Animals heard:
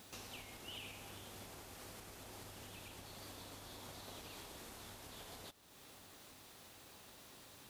Chestnut-sided Warbler, Ovenbird, Red-eyed Vireo, Scarlet Tanager